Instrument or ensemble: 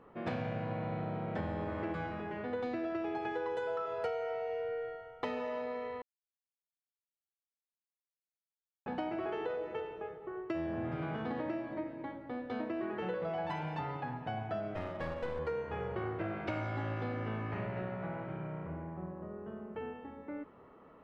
solo piano